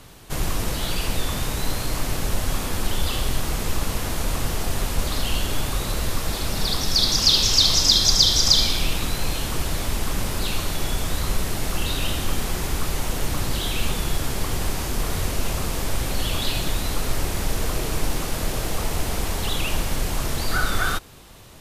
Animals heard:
American Crow, Eastern Wood pewee, Ovenbird, Red-eyed Vireo